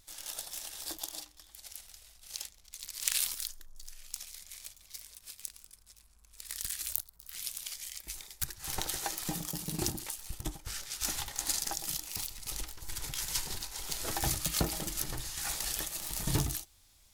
Crunching Paper Dry
Recorded using a Rode NT1-A into Zoom H4N Pro. Great for foley type handling sounds.
Crunching, Foley